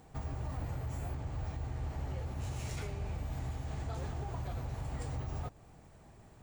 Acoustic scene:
bus